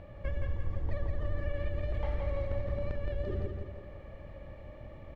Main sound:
mosquito